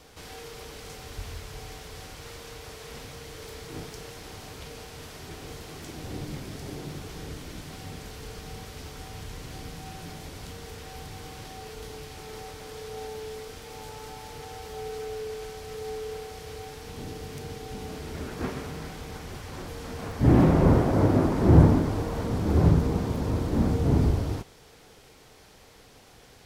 Thunder Rain Siren.L
Summer storm. Thunder, rain, and tornado siren. Midwest, USA. Zoom H4n, Rycote Windjammer